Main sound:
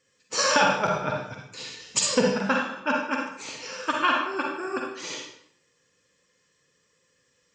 laughter